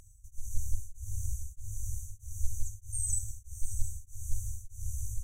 Birds and wind
Wind and birds singing, some cars and people passing by in the distance.